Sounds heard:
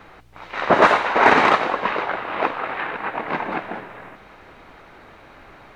thunder, thunderstorm